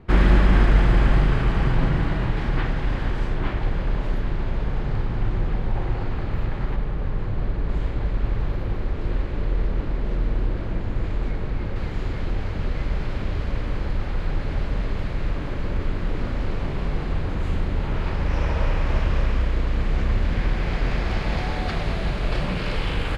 Steel Mill Daytime Ambience
Binaural sounds of a steel mill at the main gate, general backround noise can be heard, as well as traffic from a road just behind the recorder, also several train horn blasts from inside the factory can be heard.
Recorder used: Zoom H4N Pro and Sound Professionals SP-TFB2 binaural microphones.
ambience, ambient, atmos, atmosphere, background, background-sound, general-noise, hum, machines, Processing, soundscape, Steel, Steel-mill, truck, working